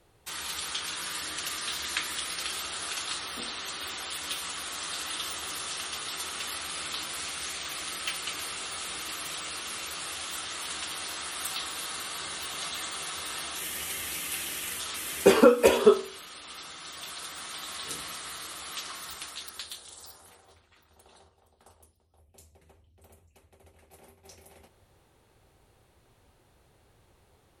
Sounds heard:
running water